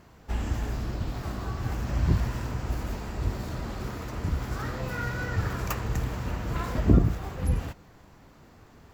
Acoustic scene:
street